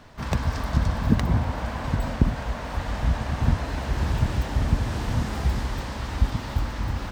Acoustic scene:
street